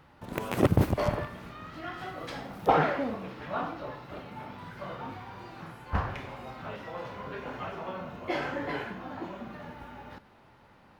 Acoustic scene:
cafe